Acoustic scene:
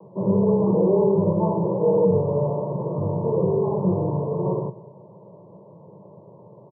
restaurant